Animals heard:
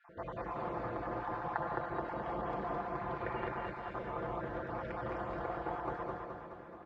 Black-capped Chickadee, Wood Thrush